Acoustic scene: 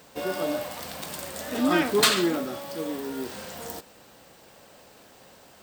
restaurant